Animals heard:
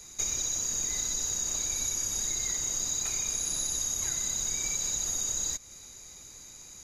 Barred Forest-Falcon, Hauxwell's Thrush